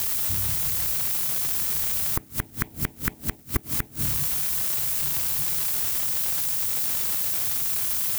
Knocking on Window
Sound of someone knocking on a house window. I needed this sound for an audio drama I was working on. Recorded with an Hp laptop.
sound, window